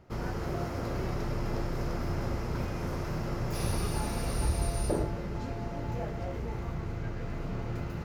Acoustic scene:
subway